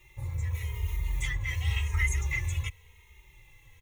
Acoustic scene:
car